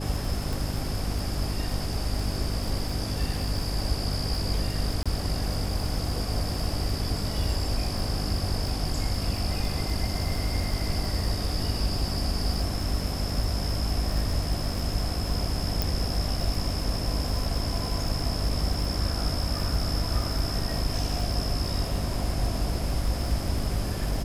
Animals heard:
American Crow, Pileated Woodpecker